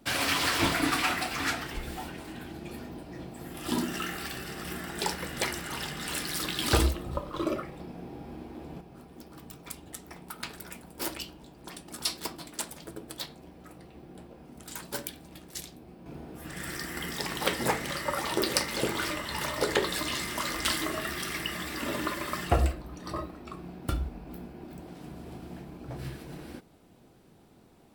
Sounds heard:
running water, toilet flushing